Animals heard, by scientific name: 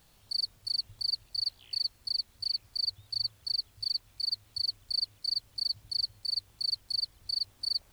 Gryllus campestris